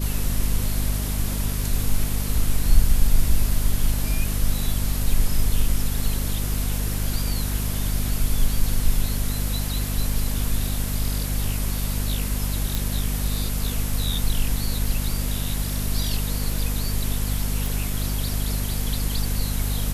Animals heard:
Eurasian Skylark, Hawaii Amakihi